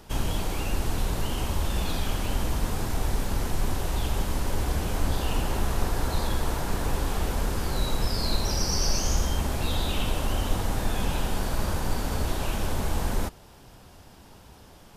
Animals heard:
Black-throated Blue Warbler, Blue-headed Vireo, Red-eyed Vireo, Scarlet Tanager